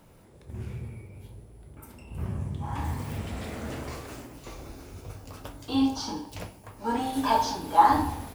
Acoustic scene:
elevator